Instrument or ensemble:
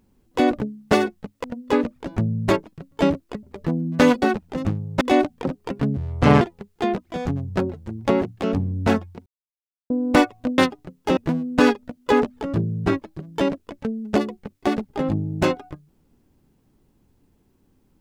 acoustic guitar